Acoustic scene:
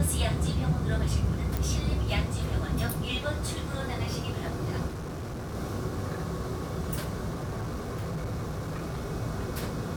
subway